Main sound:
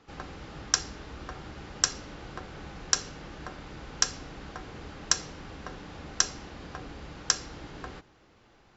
valve